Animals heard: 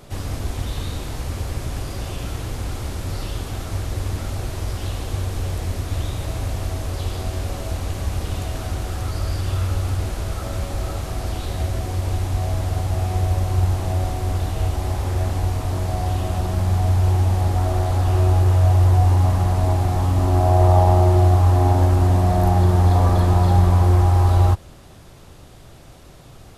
Ovenbird, Red-eyed Vireo